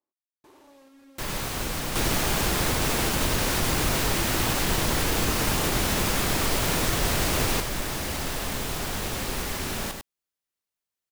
Mike Gabber Intro
This shoulg be in the remix pack, its a Hello Flowers screaming sample,
Pitched down, with some distortion and sort of a phase in and out effect. Sounds like a dying cow.